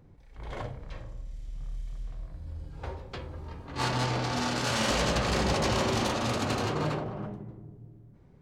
thin metal sliding door close noslam
thin metal sliding door opening soft
door, doors, field-recording, hard-effect, hollow, metal, open, opening, sliding, sqeaking